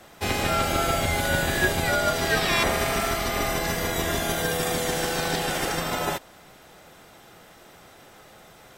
Busy high harmonics drone
A complex drone made in Audiomulch. Two matrix mixers used, each with eight different FX chains attached and randomly assigned, harmonics generators put through live sampling contraptions and much fx abuse followed in a hopefully coherent sound idea of a high pitched harmonics drone with many micro audio elements going on.
audiomulch, drone